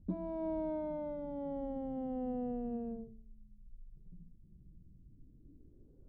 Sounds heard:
bowed string instrument, musical instrument, music